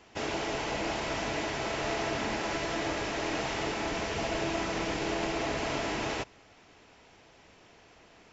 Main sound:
fan